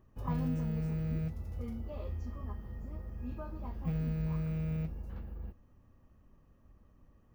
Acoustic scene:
bus